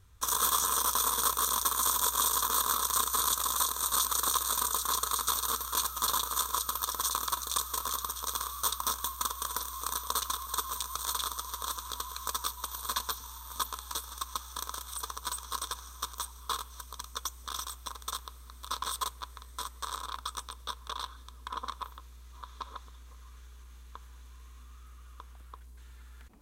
Recorded by me on a Tascam DR-05.
appliances, bosch, brew, brewing, cafe, coffee, espresso, machine, maker